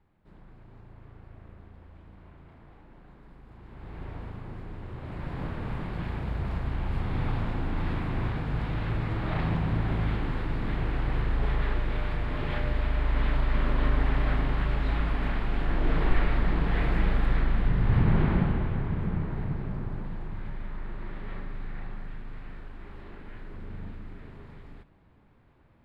Mascletà (rythmical composition of firecrackers blasts typical of Valencia) recorded from a square near the source. The surrounding buildings create a perception of distance and blur the shots.
The firecrackers blasts create a war-like ambience, with the sounds of the city mixed with the distant shots.
Recorded with head-worn binaural Soundman OKM microphones. A helicopter is can be heard half way into the recording.
recorded about 14h00 on 11-03-2013